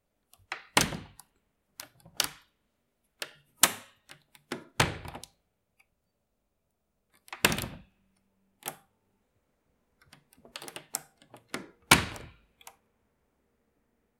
Open & Close Lock
close, Open, closing, opening, lock, door